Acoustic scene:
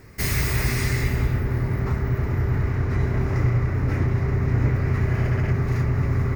bus